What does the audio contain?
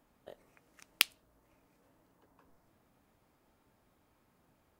putting on a maker lid
putting on a marker lid
class, intermediate, sound